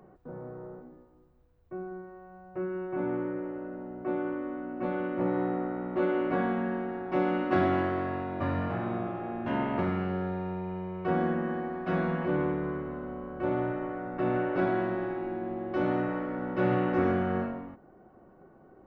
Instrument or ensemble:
solo piano